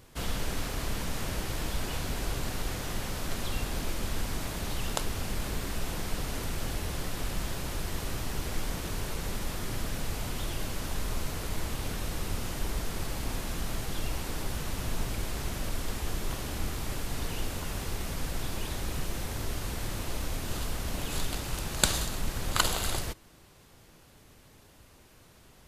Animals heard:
Red-eyed Vireo